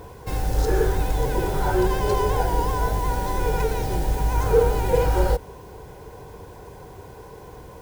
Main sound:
mosquito